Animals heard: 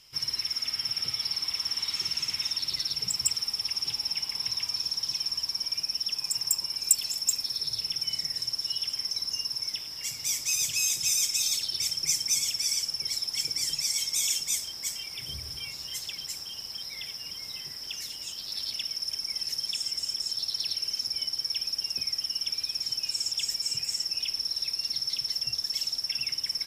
Purple Grenadier, Rattling Cisticola, White-rumped Shrike